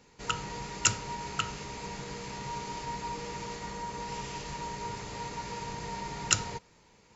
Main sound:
valve